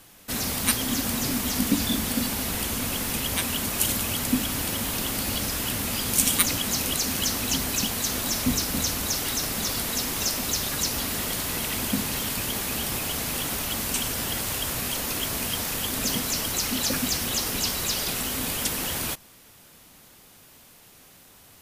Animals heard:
Red-fronted Prinia